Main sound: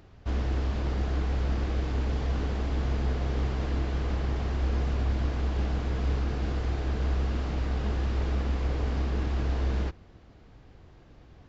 fan